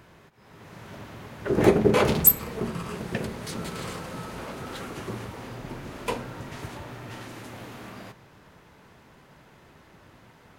The sound of an old elevator.
Recorded with a Sony ICrecorder
Postprocessed to cut low rumble in StudioOne3
Recorded at a hotel in Acapulco,MX
Ricardo Robles
Música & Sound FX
closing, door, elevator, old, opening